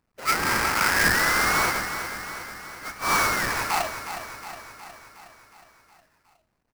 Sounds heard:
screaming, animal, human voice